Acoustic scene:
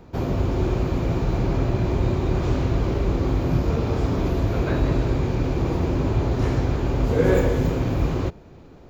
subway station